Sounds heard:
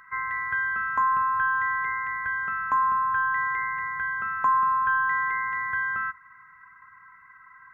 piano, keyboard (musical), musical instrument, music